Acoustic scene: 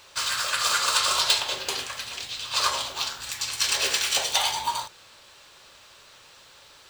restroom